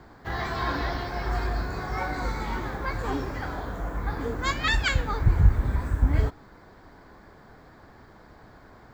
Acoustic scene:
park